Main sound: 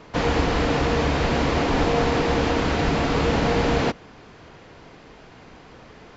fan